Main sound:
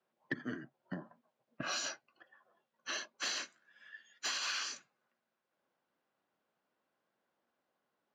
sniff